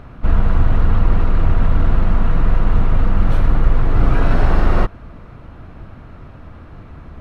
Traffic, Small Town
Sound of a intersection midday, traffic noises
ambience, city, field-recording, small-town, street, traffic